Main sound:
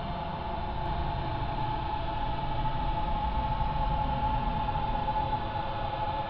valve